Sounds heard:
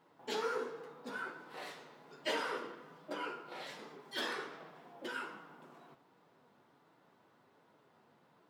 cough, respiratory sounds